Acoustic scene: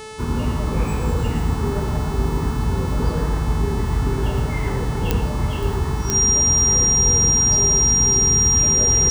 park